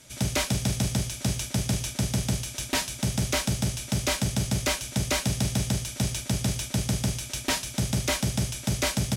amen loop 2
amen, drum, loop